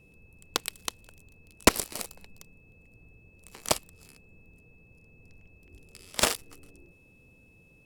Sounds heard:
crack